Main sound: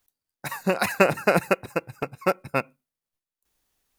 laughter